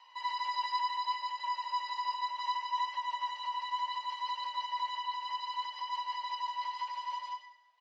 violin tremolo B4
tremolo, violin